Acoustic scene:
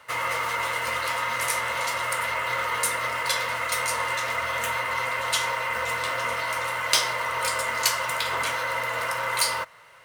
restroom